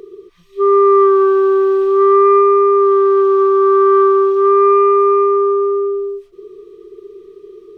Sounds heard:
wind instrument and woodwind instrument, musical instrument, music